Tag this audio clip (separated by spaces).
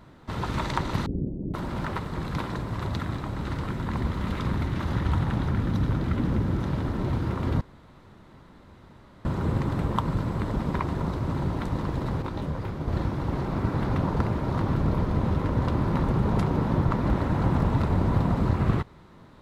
car driving gravel road wind